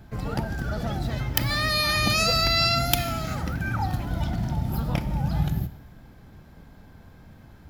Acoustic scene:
park